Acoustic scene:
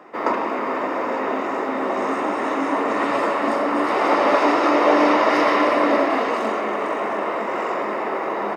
street